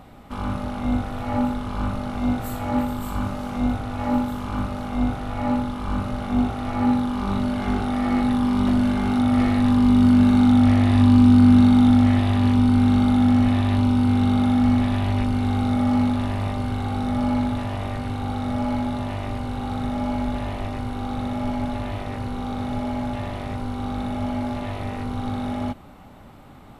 STE-017-ceilingfan
Interesting sounding ceiling fan from a hotel room in Lucknow, India. The mics are moved in relation to it during the recording leading to changes in tone.
Also some background sound of glass bracelets being arranged; I did ask my sister if she could be quiet for a minute, but these cut through from the next room. Such is life :)
Unprocessed recording from Zoom H2 built-in mics (probably in the more directional mode).
fan, mechanical, rhythmic, machine